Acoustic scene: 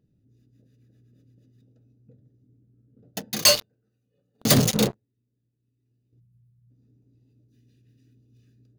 kitchen